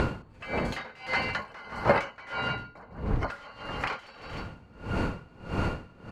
Metal handling bars in container